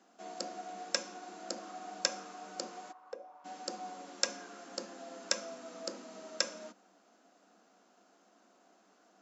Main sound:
valve